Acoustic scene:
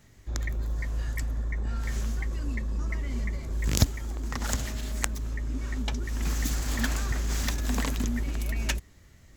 car